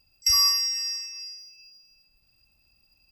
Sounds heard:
bell